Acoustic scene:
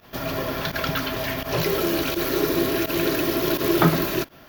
restroom